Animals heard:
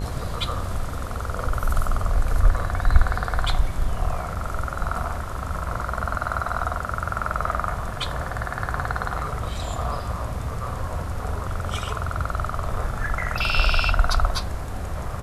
Common Grackle, Eastern Phoebe, Red-winged Blackbird, unidentified bird